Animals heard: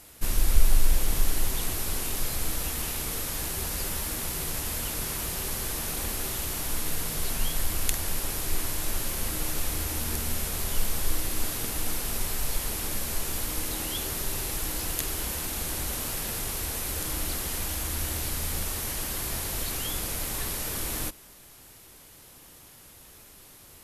Yellow-fronted Canary